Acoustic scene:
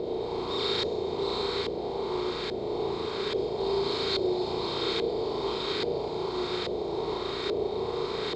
park